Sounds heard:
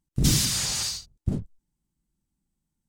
fire